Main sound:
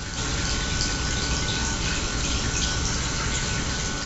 pump